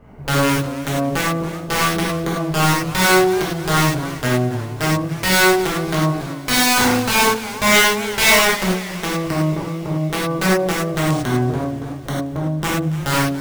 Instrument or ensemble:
acoustic guitar